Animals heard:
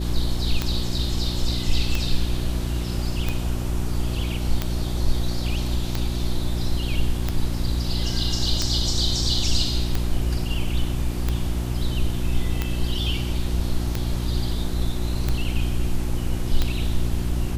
Black-throated Blue Warbler, Ovenbird, Red-eyed Vireo, Wood Thrush